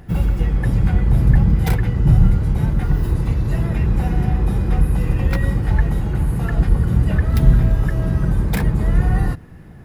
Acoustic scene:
car